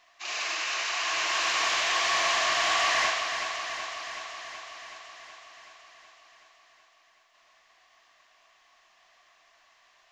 This was the begin with a brush in our dirty old room of our radio-station :D